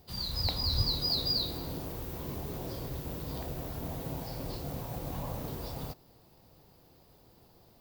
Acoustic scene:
park